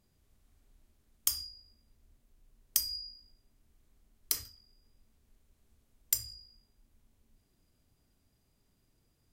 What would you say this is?
Coathanger on metal pole1
a narrow metal light stand being struck with a metal coat hanger.
foley, ringing